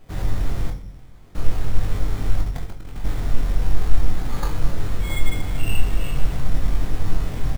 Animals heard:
Black-throated Green Warbler, Hermit Thrush, Ovenbird